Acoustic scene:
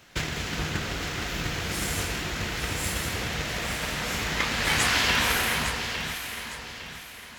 subway